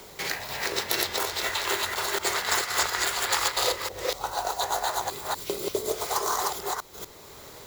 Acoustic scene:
restroom